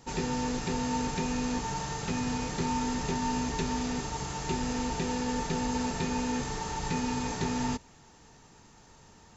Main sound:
slide rail